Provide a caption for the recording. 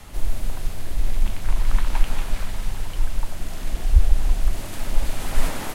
Tropical beach waves on pebbled shore 2
Waves washing up on pebbled shore in St. Croix, second recording, with some more articulation of the pebbles rolling in the backwash.